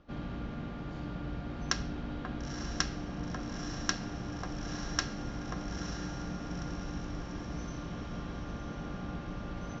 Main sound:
valve